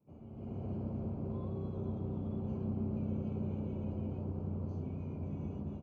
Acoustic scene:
bus